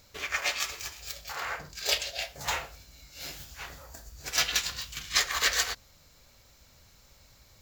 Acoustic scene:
restroom